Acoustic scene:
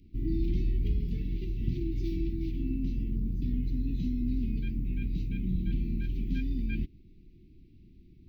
car